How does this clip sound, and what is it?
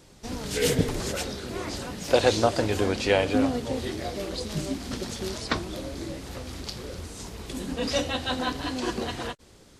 star trek5
A trip to the movies recorded with DS-40 and edited with Wavosaur. Audience ambiance before the movie.